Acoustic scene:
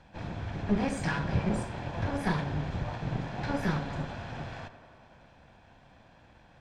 subway